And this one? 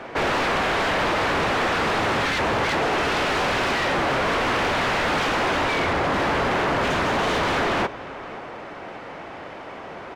Atmosphere - Shore (Loop)
I´ve made this atmo with padshop pro. This is no field recording ;) If you wanna use it for your work just notice me in the credits.
Check out my other stuff, maybe you find something you like.
For individual sounddesign or foley for movies or games just hit me up.